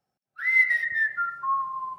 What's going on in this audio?
Whistle Project 1
I did some whistling and effected the speed, pitch, and filters in a few ways